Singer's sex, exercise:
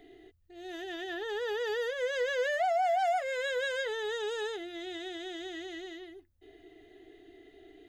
female, arpeggios